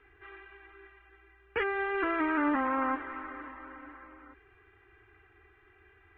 Arab flute
Arab, medium-release, no-vibrato, flute